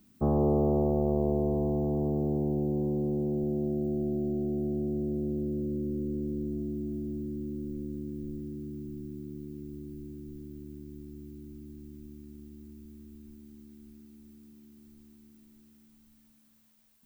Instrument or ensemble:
folk harp